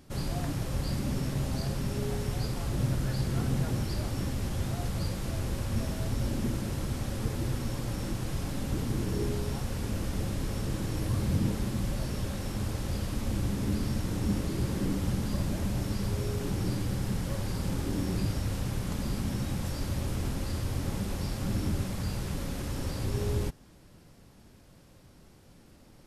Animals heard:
White-tipped Dove, unidentified bird